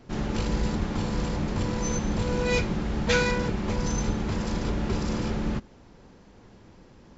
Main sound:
slide rail